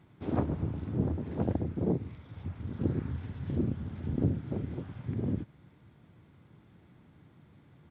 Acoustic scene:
residential area